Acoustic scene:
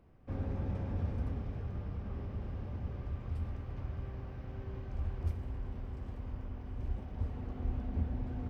car